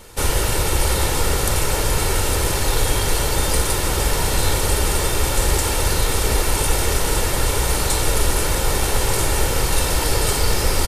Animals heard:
Orange-crowned Warbler